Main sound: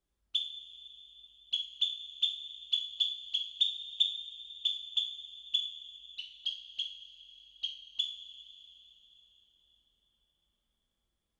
bird chirp